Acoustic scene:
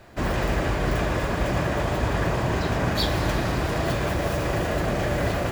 residential area